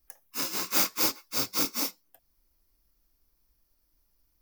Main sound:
sniff